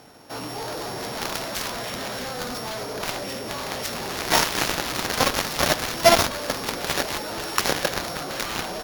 Hip Mediterranean Restaurant Ambience
The sound of a busy Los Angeles bar/restaurant that sells mediterranean type food.
ambience, bar, chatter, crowd, field-recording, los-angeles, people, restaurant, talking, voices